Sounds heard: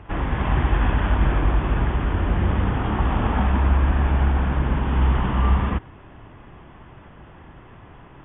traffic noise and roadway noise, motor vehicle (road), vehicle